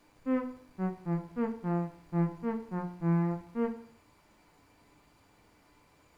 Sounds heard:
musical instrument, music